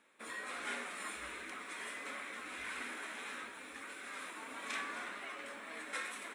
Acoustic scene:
restaurant